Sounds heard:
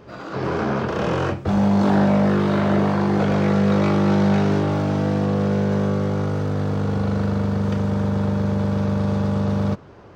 coffee machine